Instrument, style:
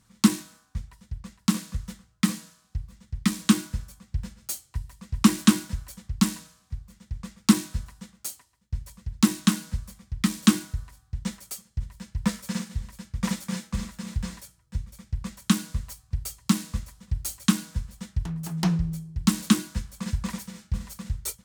drum kit, latin